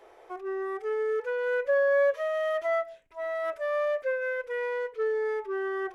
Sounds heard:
wind instrument and woodwind instrument, musical instrument, music